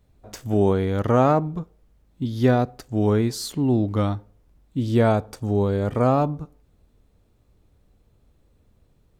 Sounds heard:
male speech and man speaking, speech, human voice